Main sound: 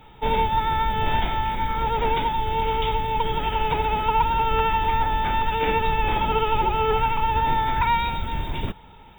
mosquito